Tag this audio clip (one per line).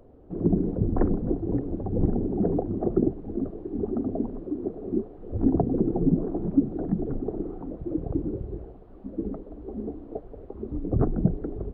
bubbles
deep
diver
diving
glug
gurgle
scuba
stereo
underwater
wet